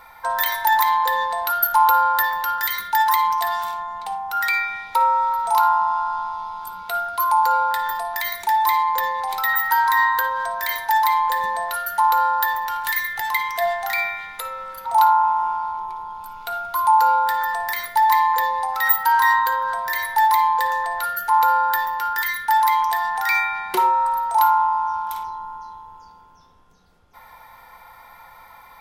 pozytywka music box